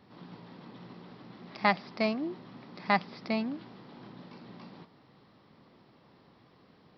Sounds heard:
speech, human voice